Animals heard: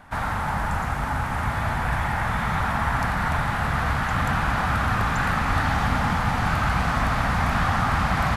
Northern Cardinal